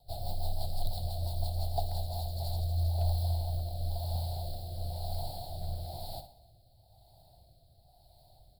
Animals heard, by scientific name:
Stenobothrus fischeri